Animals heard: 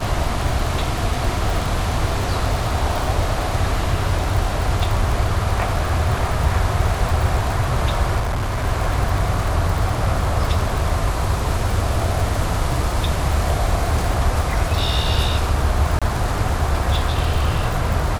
Red-winged Blackbird